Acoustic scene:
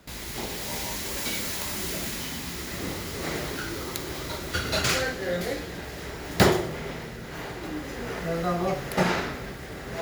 restaurant